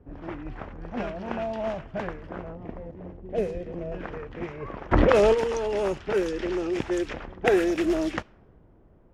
Tapirapé hèlonamotchépi
Tapirape Native indians are singing while dancing in circle.
barefoot steps, sounds from the necklaces,
Mato Grosso, Brazil, 2009
More songs from the Tapirape nation in this pack:
Recorded with Schoeps AB ORTF
recorded on Sounddevice 744T